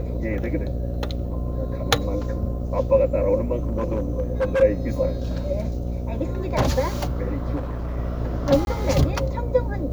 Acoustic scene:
car